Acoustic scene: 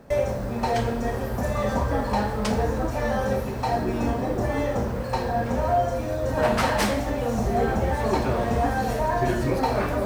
cafe